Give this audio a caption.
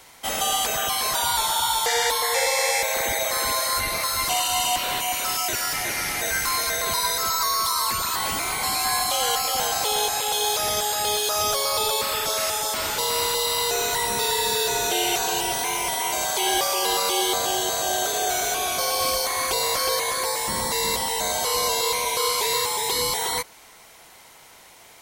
Mechanisms 2 mgreel - Do Sheep Dream Of Electric Androids
2 minute 04 second reel from my track “Do Sheep Dream Of Electric Androids?” from my album Mechanisms 2. This reel has 6 splices.
Machina, synth, modular, morphagene, mechanisms, HyperEx